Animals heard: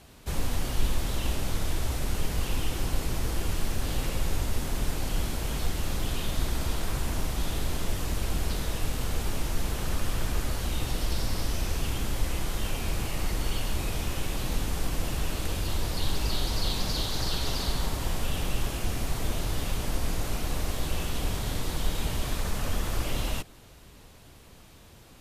Black-throated Blue Warbler, Ovenbird, Red-eyed Vireo